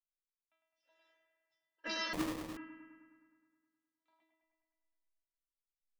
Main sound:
cough